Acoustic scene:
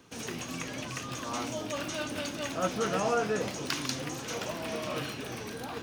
crowded indoor